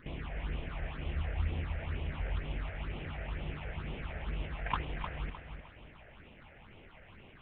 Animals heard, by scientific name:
Chorthippus acroleucus